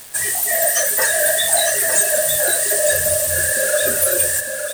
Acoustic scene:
restroom